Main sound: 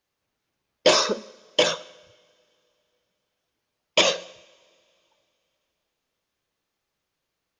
cough